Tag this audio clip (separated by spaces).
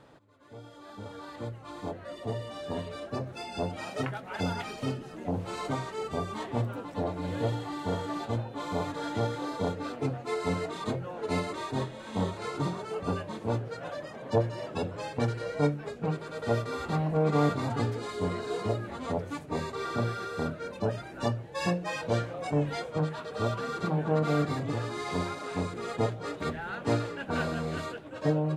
alpine alps austria bavaria field-recording folk-music openair switzerland